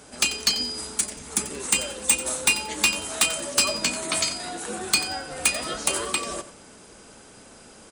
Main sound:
hammer